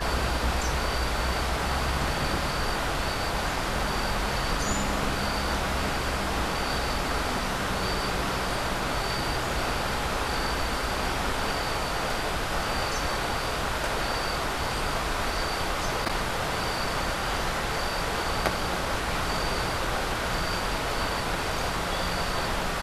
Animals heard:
Rufous-capped Warbler